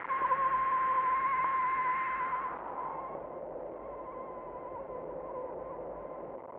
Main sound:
mosquito